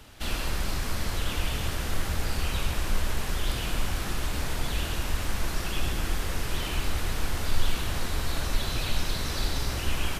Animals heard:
Ovenbird, Red-eyed Vireo